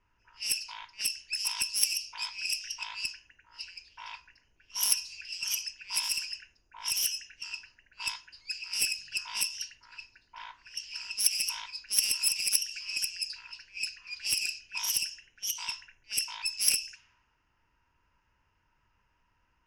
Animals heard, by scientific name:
Dendropsophus minutus, Dendropsophus nanus, Leptodactylus podicipinus, Scinax fuscovarius